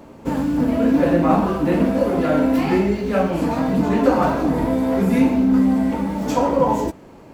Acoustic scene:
cafe